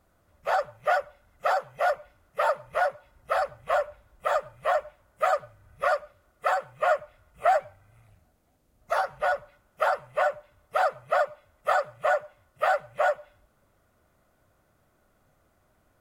Koira haukkuu, sekarotuinen / Cross-bred dog barking in the barnyard
Sekarotuisen koiran kiivasta haukuntaa maalaistalon pihalla.
Paikka/Place: Suomi / Finland / Kitee, Kesälahti
Aika/Date: 28.11.1989